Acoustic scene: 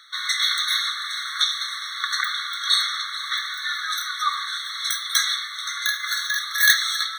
restaurant